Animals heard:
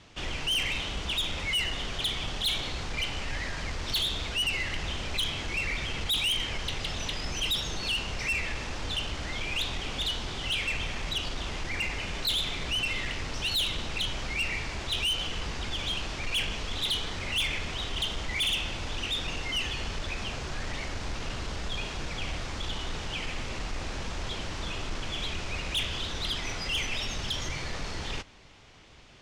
American Robin, Black-headed Grosbeak, Hermit Warbler